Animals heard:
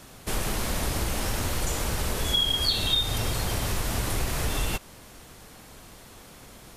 Hermit Thrush